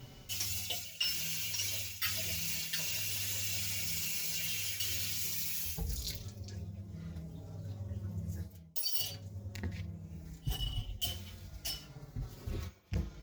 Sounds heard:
cutlery dishes, running water